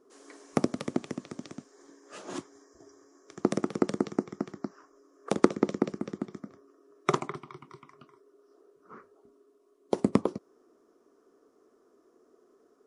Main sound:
footsteps